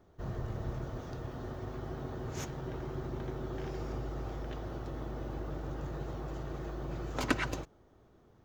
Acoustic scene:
car